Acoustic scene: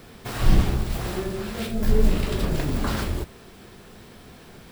elevator